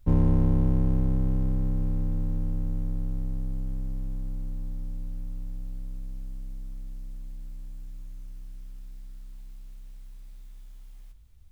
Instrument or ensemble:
fm piano